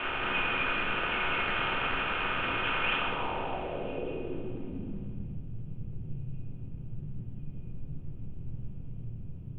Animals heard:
Hawaii Amakihi, Iiwi